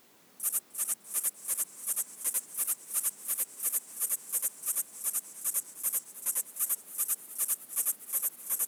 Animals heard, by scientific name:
Liara magna